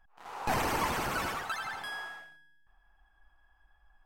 Goal SFX
A sound effect made to convey when a goal was scored in a video game.
SFX, Video-Game, 8-bit